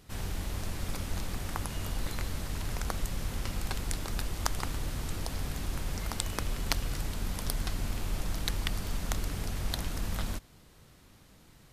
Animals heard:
Hermit Thrush